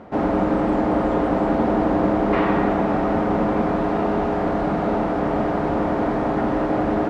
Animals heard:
Blackburnian Warbler